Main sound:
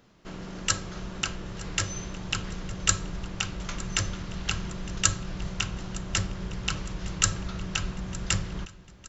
valve